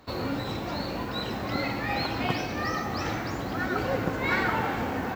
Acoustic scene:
park